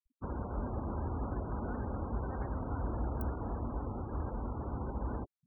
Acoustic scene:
park